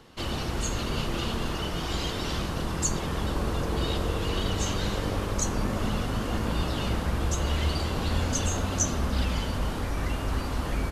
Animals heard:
Crimson-fronted Parakeet, Rufous-capped Warbler